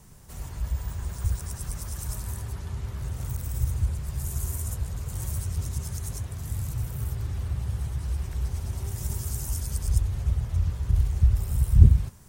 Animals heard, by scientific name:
Pseudochorthippus parallelus